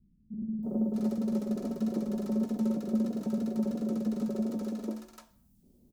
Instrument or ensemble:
snare drum